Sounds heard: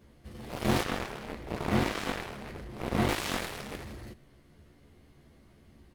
accelerating and revving and vroom, engine